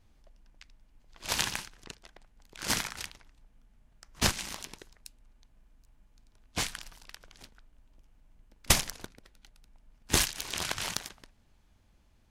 Zombie Flesh Bites
Possibly used for zombies tearing at someones flesh, or someone breaking a bone. Done with a bag on skittles and a Blue Yetti
attack, bleeding, eating, flesh, rip, wound, zombie